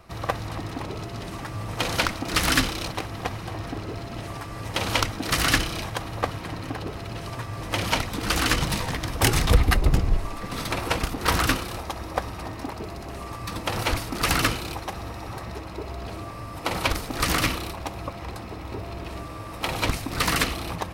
Printer, Very Close, A
A raw recording of a MultiXPress X7400GX printer. The recorder was placed on the output board where the paper leaves the machine. As such, it picks up the vibrations of the machine significantly, making it appear louder.
An example of how you might credit is by putting this in the description/credits:
The sound was recorded using a "H1 Zoom V2 recorder" on 22nd September 2016.